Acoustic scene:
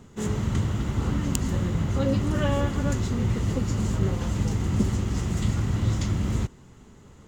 bus